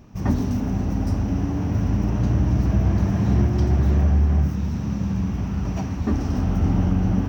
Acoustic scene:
bus